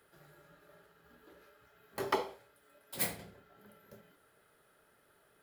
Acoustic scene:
restroom